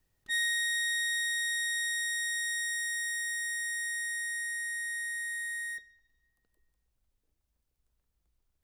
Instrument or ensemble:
accordion